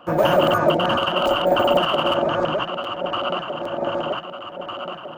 delayed bed of shuffling static with pulses of throaty mid-lo bass purr inter spaced with randomly inserted male vocal fragment saying "and"
loud to soft
equipment used: